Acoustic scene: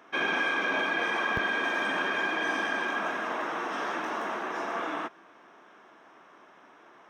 subway station